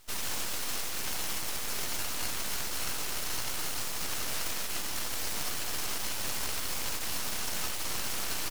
water pipe
Water flowing through a metal pipe to a water tank with engine running. Recorded with ZoomH4n.
flow, flowing, liquid, pipe, pipeline, piping, stream, water